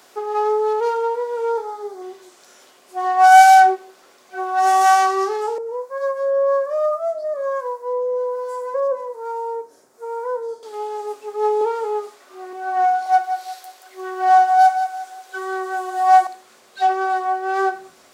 I recorded this Indian bamboo flute as a part of a sound check.